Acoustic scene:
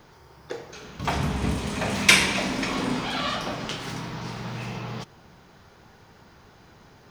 elevator